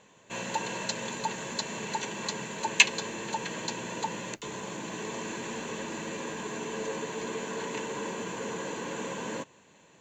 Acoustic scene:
car